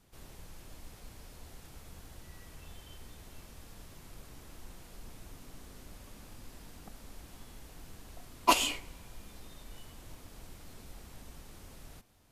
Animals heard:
Hermit Thrush, Ovenbird